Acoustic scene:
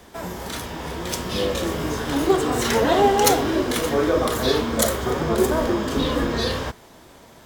residential area